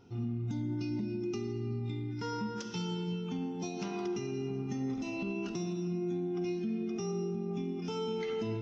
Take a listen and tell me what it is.
I created this loop with my guitar, 1 track with Reverb effect in Audacity
Take Care,